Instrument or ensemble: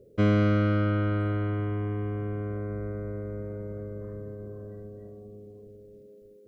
harpsichord